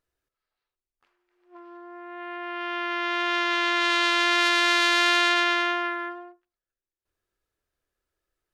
Part of the Good-sounds dataset of monophonic instrumental sounds.
instrument::trumpet
note::F
octave::4
midi note::53
good-sounds-id::2921
Intentionally played as an example of bad-dynamics-errors